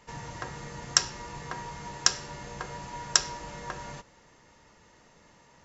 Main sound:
valve